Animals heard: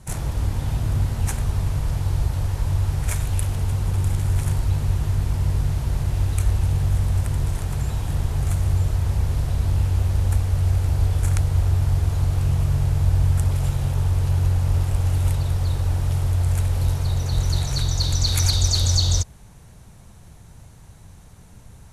Ovenbird